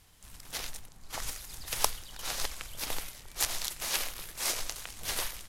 Walking on gravel and leaves in the forest